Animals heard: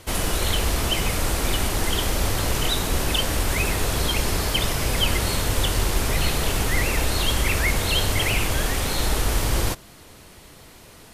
Black-headed Grosbeak